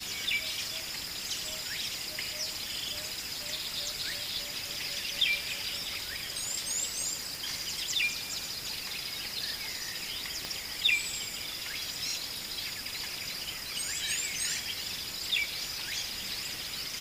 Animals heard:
Red-cheeked Cordonbleu